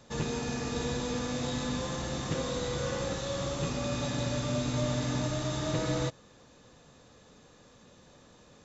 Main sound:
slide rail